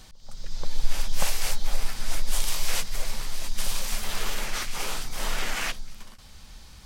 Paint Brush 2
Paint brush sounds
Brush, Paint